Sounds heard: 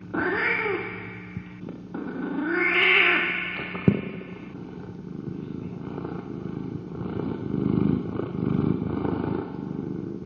meow, purr, cat, domestic animals and pets, animal